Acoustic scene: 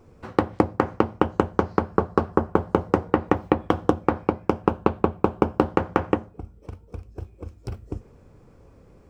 kitchen